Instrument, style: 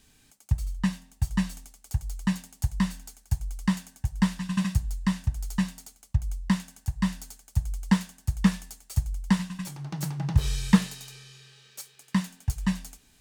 drum kit, dance